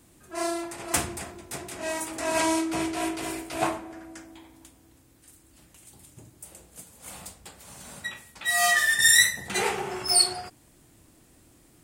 Rusty oven door
A sound of an old oven door. Useful for horror or as an industrial hatch.
This is an unprocessed original sound record.
door, echo, hatch, hinge, horror, industrial, metal, old, oven, rusty, squeak, squeaky